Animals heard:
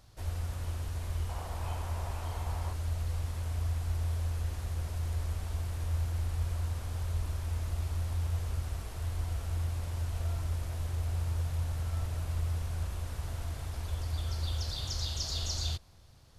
Ovenbird